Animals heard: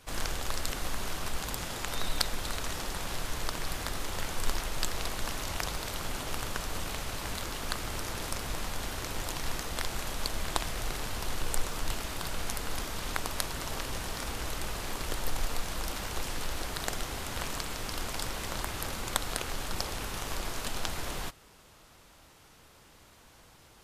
Unknown